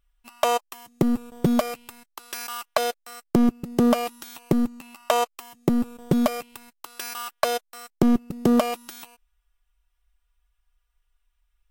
Glitchy StepsDisturbet 102bpm
ABleton Live Synthesis
glitch, loop, drum